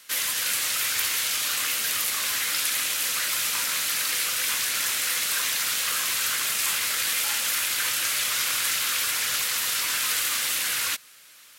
Shower Running Continous
Shower running at medium pressure.
water, bathroom, shower, reverb